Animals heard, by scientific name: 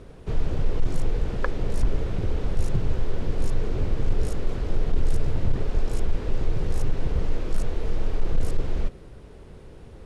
Euchorthippus elegantulus